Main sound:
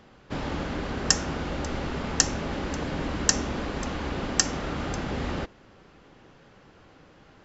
valve